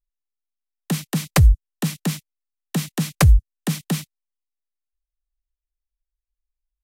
Snare Beat
It's a small beat sound made in FL Studio using: Snare and Kick